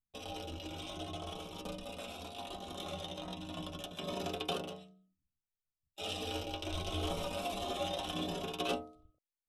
MetalScrape-Piezo
Metallic scraping sound. Contact microphone recording with some EQ.
iron, metal, metallic, scrape, scraping, steel